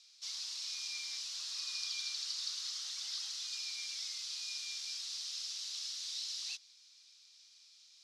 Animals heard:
Sulphur-breasted Bushshrike